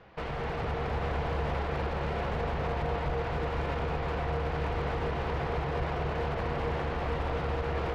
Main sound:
fan